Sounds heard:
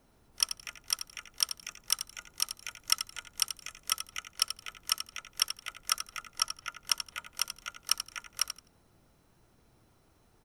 clock, mechanisms